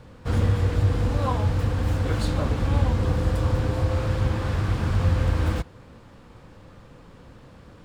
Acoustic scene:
bus